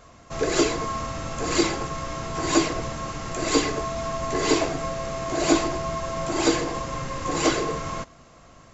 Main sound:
slide rail